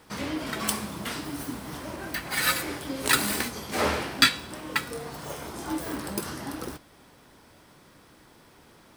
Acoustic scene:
restaurant